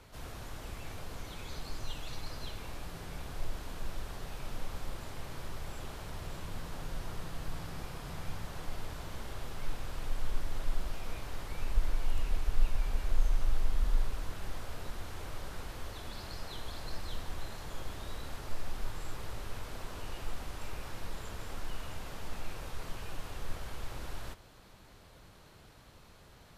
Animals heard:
American Robin, Common Yellowthroat, Eastern Wood pewee, Tufted Titmouse